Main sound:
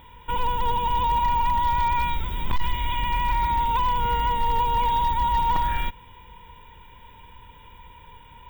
mosquito